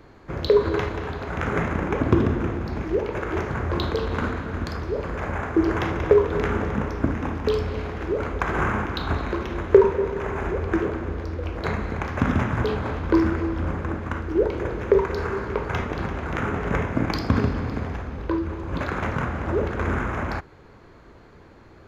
Atmosphere - Stonecave with water (Loop)
I´ve made this atmo with padshop pro. If you wanna use it for your work just notice me in the credits.
Check out my other stuff, maybe you will find something you like.
For individual sounddesign or foley for movies or games just hit me up.